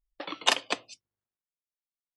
delphis COFFEE BOTTLE PUT BACK 2
bottle, coffee, fx, machine